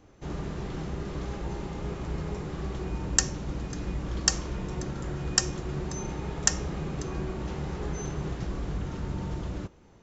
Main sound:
valve